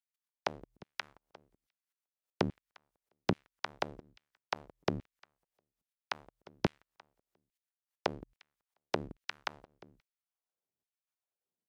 Korg drum M Kick 001
kick drum loop made on a korg drum machine approx 85 bpm
kick, 808-style, loop, beat